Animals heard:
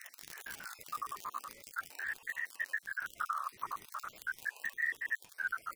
Canada Goose, Red-winged Blackbird